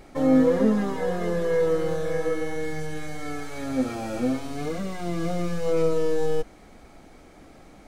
Made in Reaktor 5.
atmospheric, weird